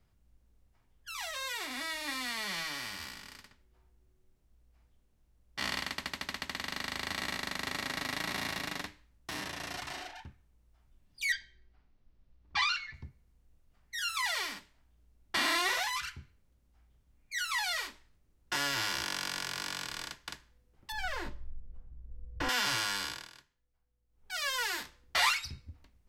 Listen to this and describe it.
cupboard door wood open close creak fast and slow many
close, slow, creak, cupboard, door, wood, open, fast